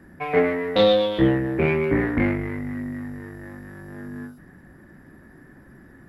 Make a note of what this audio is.
a freehanded introplay on the yamaha an1-x.
freehand, syntheline, yamaha, played, an1-x